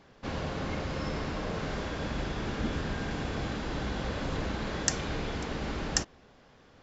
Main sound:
valve